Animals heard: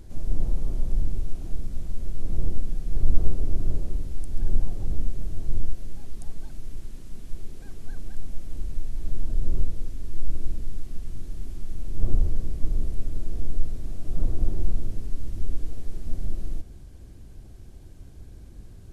Hawaiian Petrel